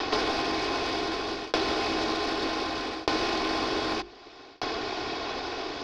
computer noise
background, computer, noise, soundscape